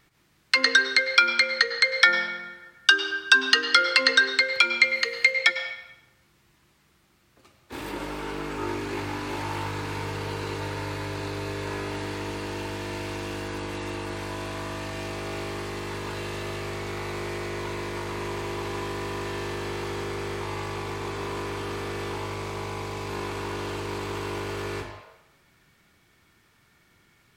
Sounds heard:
coffee machine, phone ringing